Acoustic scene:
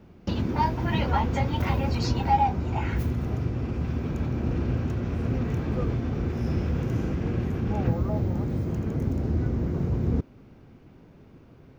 subway